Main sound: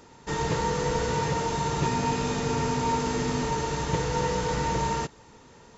slide rail